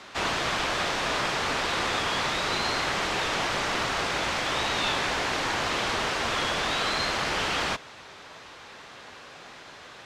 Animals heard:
Blue-headed Vireo, Eastern Wood pewee